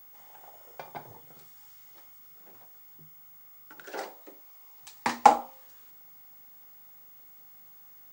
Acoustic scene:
kitchen